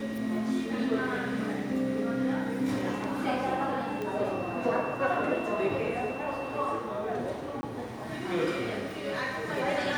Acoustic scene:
crowded indoor